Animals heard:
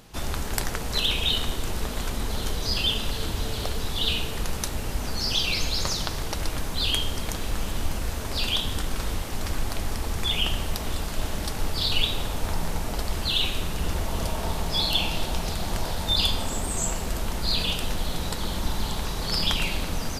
Black-and-white Warbler, Chestnut-sided Warbler, Ovenbird, Red-eyed Vireo